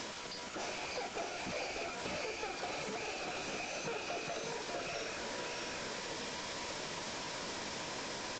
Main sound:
laughter